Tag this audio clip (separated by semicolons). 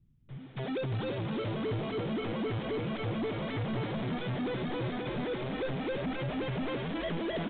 arpeggio; rave; hardcore; arp; uk-hardcore; synth; happy-hardcore; hardcore-rave; 170bpm; arpeggiated; riff; loop; hardcore-techno